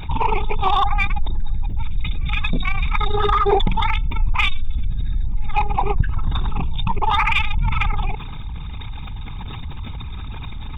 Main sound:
mosquito